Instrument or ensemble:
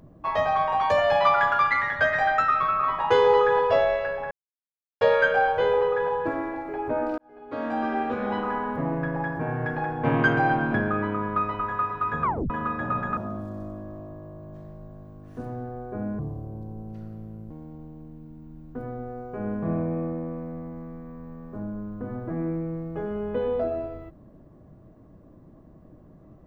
solo piano